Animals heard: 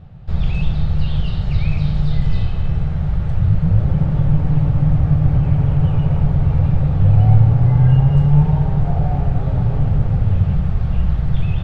Chestnut-sided Warbler, Ovenbird, Scarlet Tanager, Wood Thrush